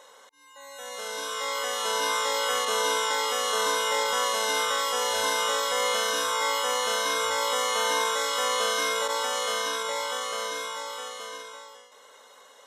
Create032Fadeinout
This Sound Was Created Using An FM7 Program Keyboard. Any Info After The Number Indicates Altered Plugin Information. Hence A Sound Starts As "Create" With A Number Such As 102-Meaning It Is Sound 102. Various Plugins Such As EE, Pink, Extreme, Or Lower. Are Code Names Used To Signify The Plugin Used To Alter The Original Sound. More That One Code Name Means More Than One Plugin.
Scifi, Ambient, Mood, Dark